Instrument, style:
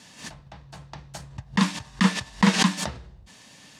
drum kit, rock